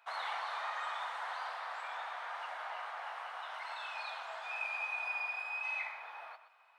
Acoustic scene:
street